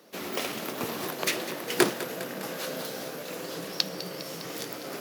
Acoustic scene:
elevator